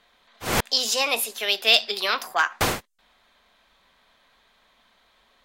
AVELINE Elodie 2013 2014 TalkieWalkie
/////// Made using Audacity :
Record my voice (Time: 02,298sec)
Effect : Change of speed (percent of change : -7)
Effect : Change height (percent change : +7)
Effect : Equalization 12 dB to - 12 dB
Effect : High pass filter (Cutoff frequency : 2500 Hz)
Effect : Normalize to -1,0 dB
Generate noise (white, amplitude : 0,8, time : 0,200 sec) at the beginning and the end of the voice
Effect : Cross fade in
Effect : Cross fade out
Effect : Low pass filter (Cutoff frequency : 1000 Hz)
//////// Typologie: Itération variée (V’’)
(début en tant que impulsion complexe (X’) )
////// Morphologie:
- Masse : groupe nodal
- timbre harmonique : acide, tonique, éclatant
- Grain : rugueux
- Allure : son énergique
- Dynamique : attaque franche
Profil mélodique : variation scalaire
Profil de masse / calibre : son couplé à du bruit
beep, communication, frequency, ignition, interference, noise, radio, ring, station, talkie, talkie-walkie-switching-on, tone, transmission, walkie